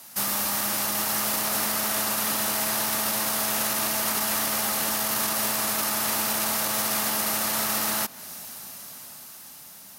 Recorded the sound of my CPU fan starting and shutting off.
Recorded with a Zoom H1